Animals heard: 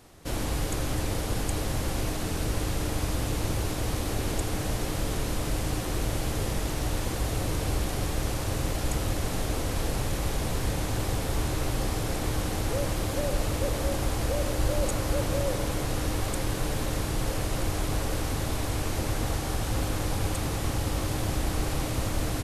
Barred Owl